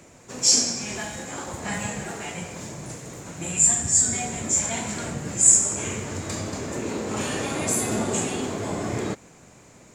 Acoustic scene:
subway station